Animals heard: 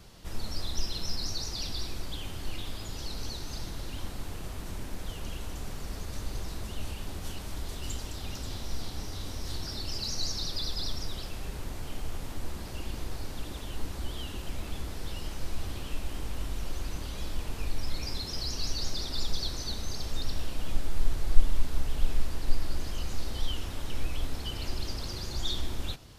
Chestnut-sided Warbler, Indigo Bunting, Ovenbird, Red-eyed Vireo, Scarlet Tanager